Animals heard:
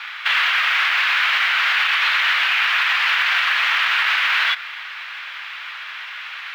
Blue-headed Vireo